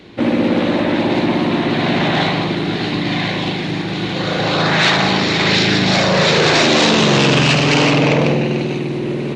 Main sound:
airplane